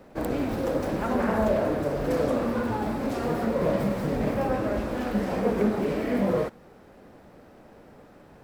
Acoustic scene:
subway station